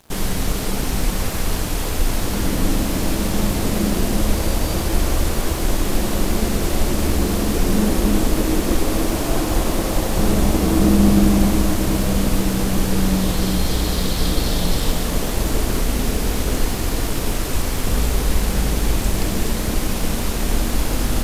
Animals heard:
Black-throated Green Warbler, Ovenbird